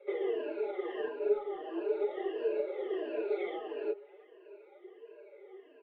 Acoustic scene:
restaurant